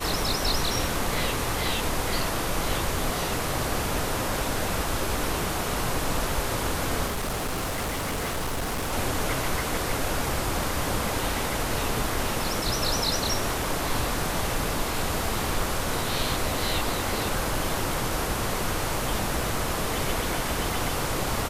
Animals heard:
MacGillivray's Warbler, Steller's Jay